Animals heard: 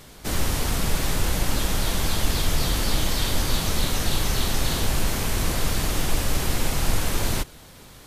Ovenbird